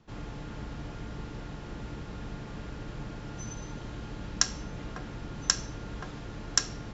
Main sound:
valve